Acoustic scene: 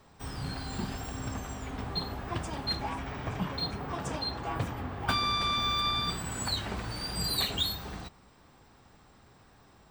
bus